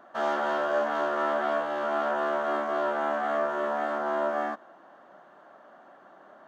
Electric guitar being routed from the output of a bass amp into a Danelectro "Honeytone" miniamp with maximum volume and distortion on both.
guitar, overdrive, fuzz, chords, electric, power-chord, distortion